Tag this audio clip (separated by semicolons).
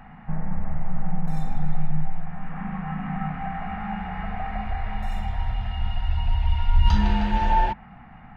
ambiance; ambience; ambient; background; background-sound; clicks; general-noise; Logo; logos; menu; reversed; synth; tone; white-noise